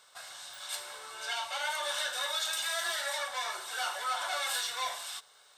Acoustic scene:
crowded indoor